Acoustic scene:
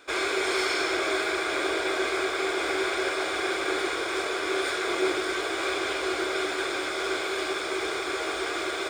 subway